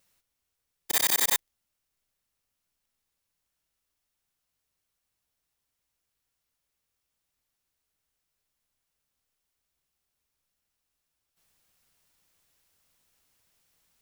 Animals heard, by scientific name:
Ephippiger diurnus